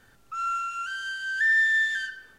Flute from the iron age
iron, age